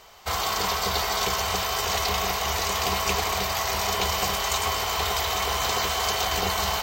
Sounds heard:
running water, vacuum cleaner